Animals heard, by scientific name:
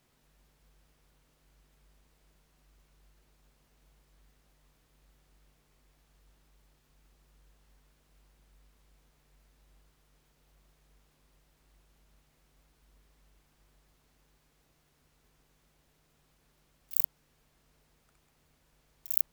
Metrioptera saussuriana